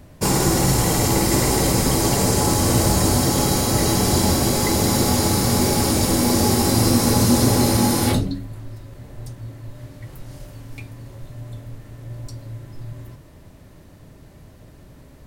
Toilet Flush
Toilettenspülung
Chasse d‘eau
Sciacquone
Inodoro
Stereo / Zoom H1
bathroom, flush, flushing, restroom, toilet, washroom